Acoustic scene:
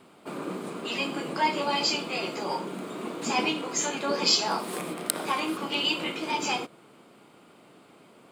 subway